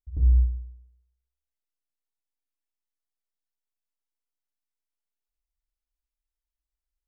16 ca bassline
These are a small 20 pack of 175 bpm 808 sub basslines some are low fast but enough mid to pull through in your mix just cut your low end off your breaks or dnb drums.
bass, beat, dnb, drum, dubstep, jungle, loop, low, sub, wobble